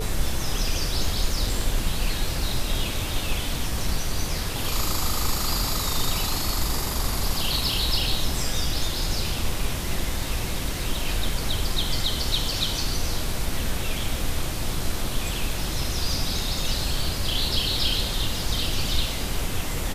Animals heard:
Black-capped Chickadee, Chestnut-sided Warbler, Eastern Wood pewee, Mourning Warbler, Ovenbird, Red Squirrel, Red-eyed Vireo, Veery